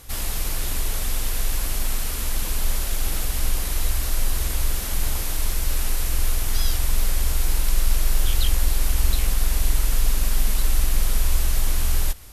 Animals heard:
Eurasian Skylark, Hawaii Amakihi